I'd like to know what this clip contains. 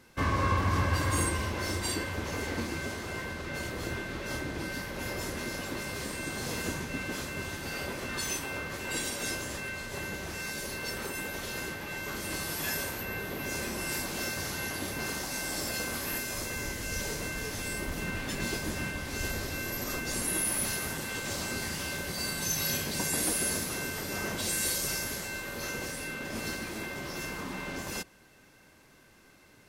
Freight Train Crossing
A perfect “freight train passing” sequence. A complete approach and departure starting with crossing alarm, and a few train whistles growing in loudness. The train was about 80 cars long. Listen all the way to the end to hear the bell stop as the train passes into the distance. Listen carefully and you can also hear the traffic blocking arm rising up. I got lucky here. I was in just the right place at the right time. Recorded on a Zoom H2 in Fort Langley, British Columbia, Canada.